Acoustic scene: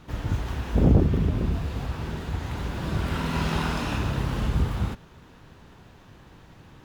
residential area